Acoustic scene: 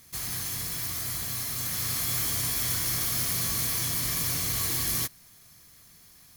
restroom